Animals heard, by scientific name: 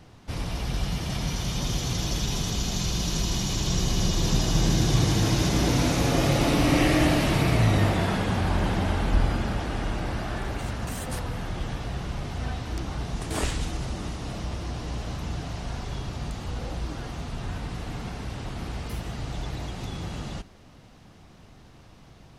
Neotibicen tibicen